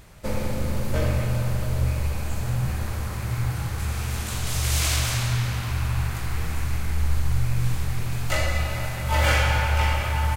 inside the well
stereo recording of dual mics lowered 10 meters into late 19th century water filled stone well next to abandoned mansion in Winchester, Kentucky. only processing : normalization. mic used : cheap MM-BSM-7 (Panasonic 61 Series) Miniature Stereo Binaural Mics with Sony minidisk recorder.